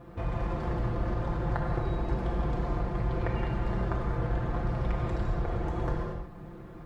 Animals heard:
Black-capped Chickadee, Wood Thrush